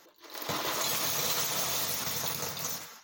LEGO POUR 02
Pouring a box of Lego onto the floor
Lego, Move, Box, Floor